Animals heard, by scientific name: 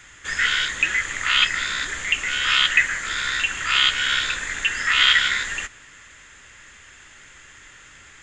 Leptodactylus latrans, Scinax perereca, Sphaenorhynchus surdus